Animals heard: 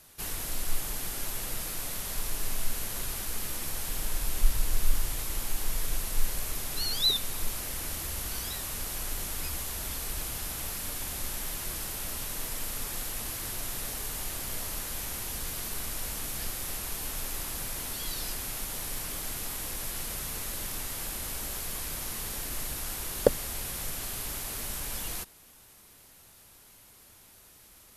Hawaii Amakihi